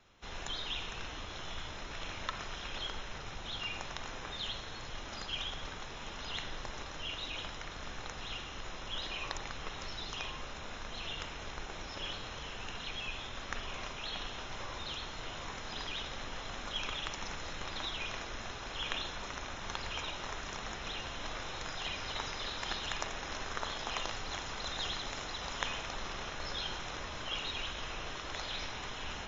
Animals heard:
Ovenbird, Red-eyed Vireo, Scarlet Tanager